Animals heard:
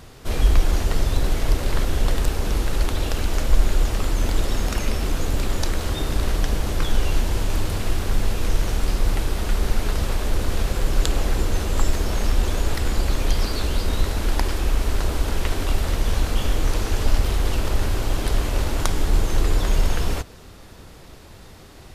Black-and-white Warbler, Common Yellowthroat, Red-eyed Vireo